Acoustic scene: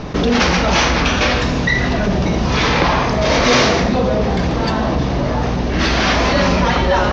restaurant